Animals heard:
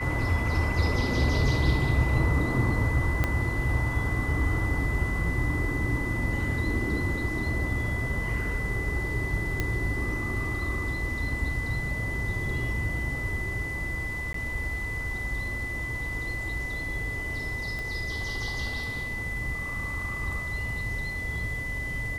American Goldfinch, Northern Waterthrush, Red-bellied Woodpecker, unidentified bird